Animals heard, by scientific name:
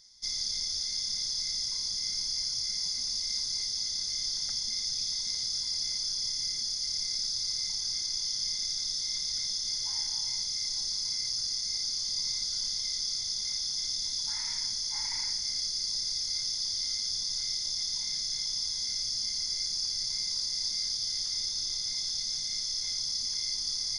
Boana albopunctata